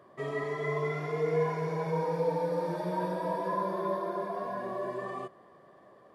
Random Ghost, Shepard's Tone type of audio
ghostly, shepard